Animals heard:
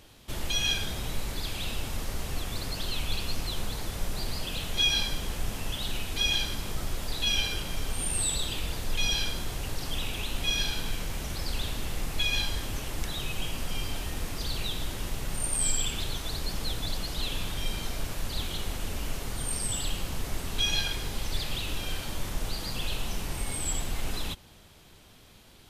American Robin, Blue Jay, Common Yellowthroat, Red-eyed Vireo